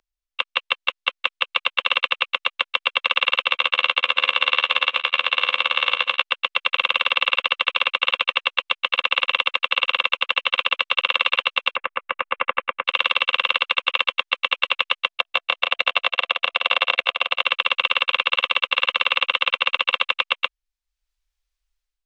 Geiger Counter Clicks
The sound of a geiger counter. Simulated, using Benboncan's beautiful click sound and bash and sox to create a semi-random, organic feel to it.
Plaintext:
HTML: